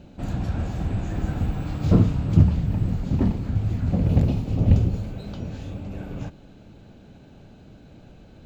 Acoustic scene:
bus